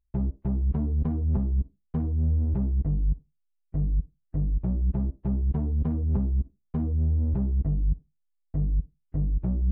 gl-electro-bass-loop-006
This loop is created using Image-Line Morphine synth plugin